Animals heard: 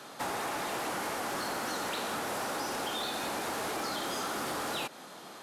Gray Catbird